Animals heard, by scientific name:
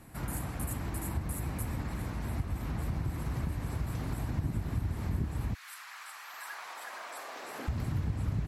Yoyetta celis